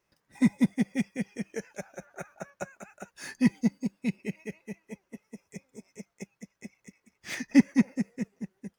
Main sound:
laughter